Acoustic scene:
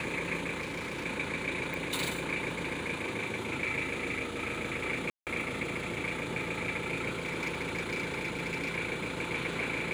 residential area